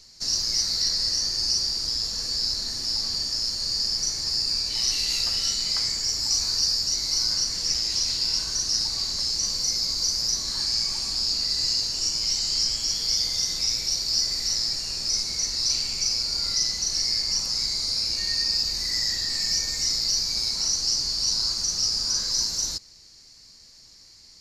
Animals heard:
Black-faced Antthrush, Black-tailed Trogon, Buff-throated Woodcreeper, Cobalt-winged Parakeet, Dusky-throated Antshrike, Fasciated Antshrike, Hauxwell's Thrush, Mealy Parrot, Musician Wren, unidentified bird